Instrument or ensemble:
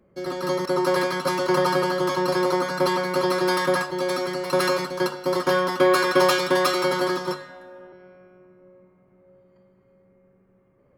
dan tranh